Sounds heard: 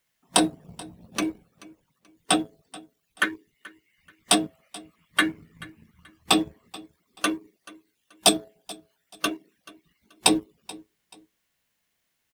clock, mechanisms